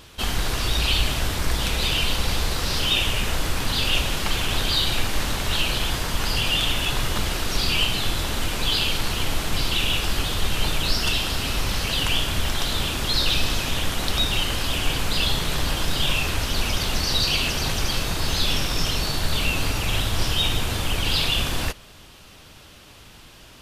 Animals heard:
Indigo Bunting, Ovenbird, Red-eyed Vireo